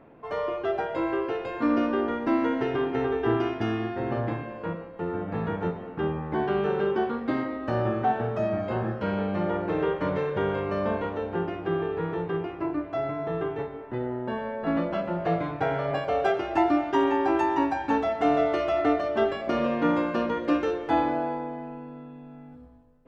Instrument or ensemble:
solo piano